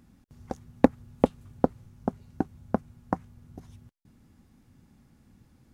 Book Sounds - Knock
Knocking with knuckles on a book